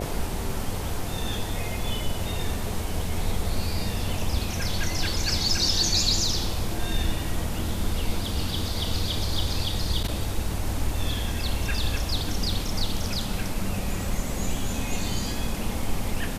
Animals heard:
American Robin, Black-and-white Warbler, Black-throated Blue Warbler, Blue Jay, Chestnut-sided Warbler, Ovenbird, Scarlet Tanager, Wood Thrush